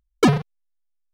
Block - [Rpg] 1
rpg, game-sfx, fx, efx, free, game, sound-effect, guard, sfx, shield, ct, prevent, block, sound-design